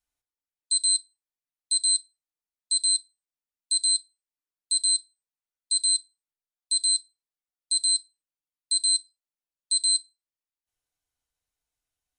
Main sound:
alarm